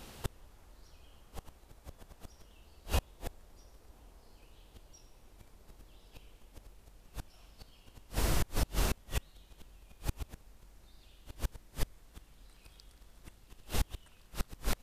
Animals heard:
Red-eyed Vireo